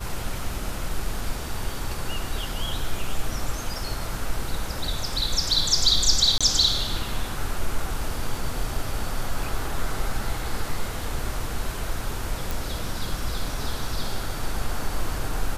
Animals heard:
Brown Creeper, Dark-eyed Junco, Ovenbird, Scarlet Tanager